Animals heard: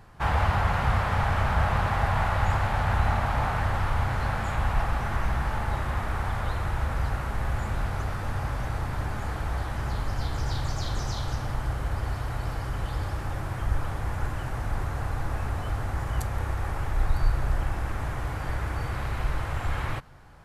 Gray Catbird, Ovenbird, unidentified bird